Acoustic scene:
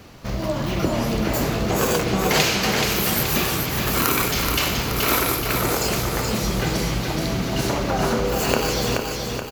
restaurant